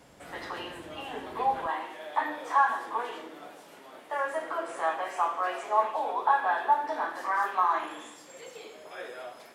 London Underground Announcement in Bank Station
Recording of an announcement in Bank Station- London Underground